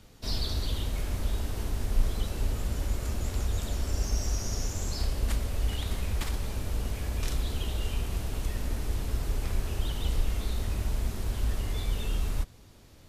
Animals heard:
Black-and-white Warbler, Common Yellowthroat, Hermit Thrush, Northern Parula, Red-eyed Vireo